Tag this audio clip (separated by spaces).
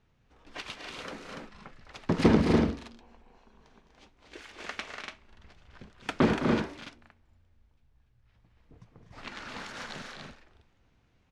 boxes cardboard down pickup put